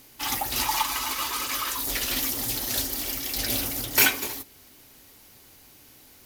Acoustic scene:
kitchen